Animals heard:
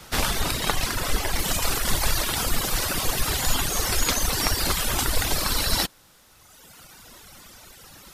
Brown Creeper, Eastern Wood pewee, Pine Warbler